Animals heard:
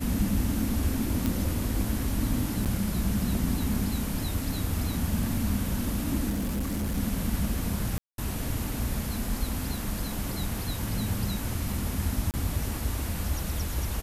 American Pipit